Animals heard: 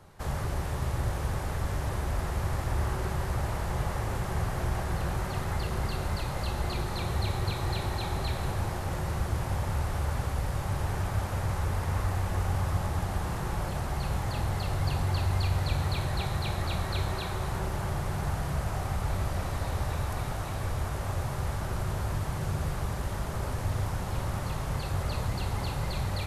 Northern Cardinal